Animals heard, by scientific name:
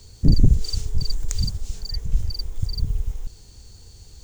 Gryllus campestris